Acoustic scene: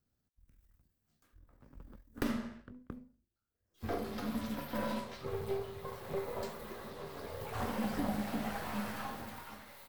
restroom